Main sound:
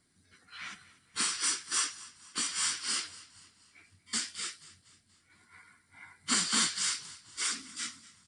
sniff